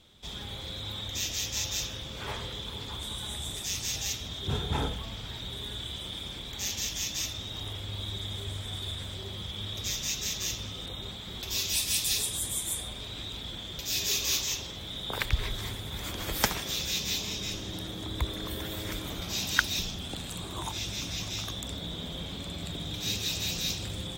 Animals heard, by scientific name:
Pterophylla camellifolia